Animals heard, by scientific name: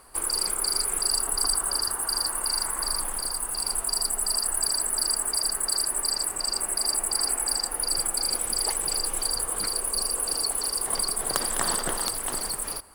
Gryllus bimaculatus